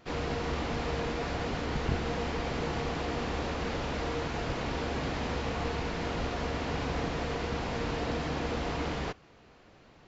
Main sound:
fan